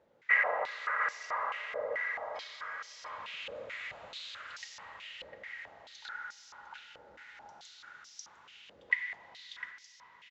Cave Echo 2 (Water SFX remixed)
The reverb on this one is longer. Enjoy!
reverb, echo